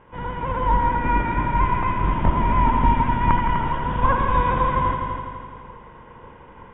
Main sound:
mosquito